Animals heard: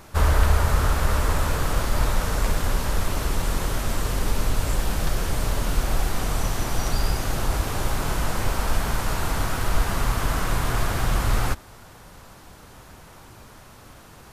Black-throated Green Warbler